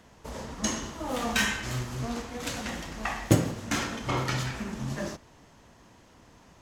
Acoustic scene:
crowded indoor